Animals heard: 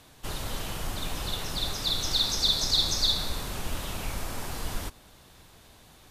Ovenbird, Red-eyed Vireo